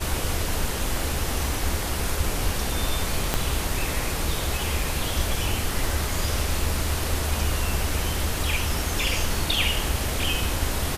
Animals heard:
American Robin, Western Tanager